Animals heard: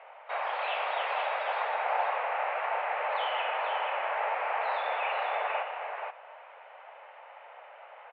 Ovenbird, Red-eyed Vireo